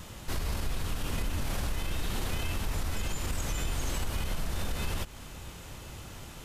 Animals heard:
Blackburnian Warbler, Red-breasted Nuthatch, Red-eyed Vireo